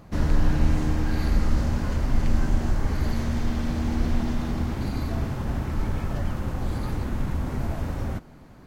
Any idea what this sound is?
scooter pass by medium speed echo off building
by, echo, medium, pass, scooter, speed